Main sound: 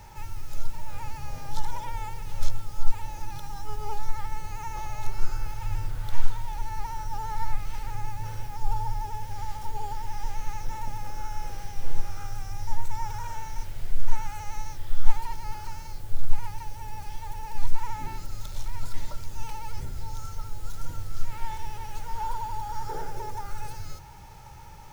mosquito